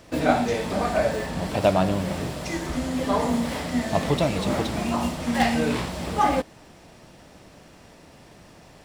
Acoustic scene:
restaurant